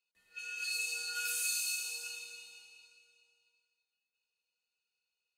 5 Gallon Glass Water Bottle, swirling a small copper coil in the bottom of the bottle.